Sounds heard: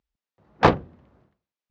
car, motor vehicle (road), vehicle